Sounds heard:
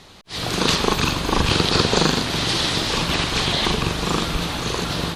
purr, cat, domestic animals and pets, animal